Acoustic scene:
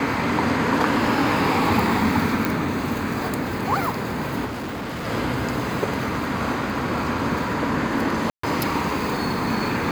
street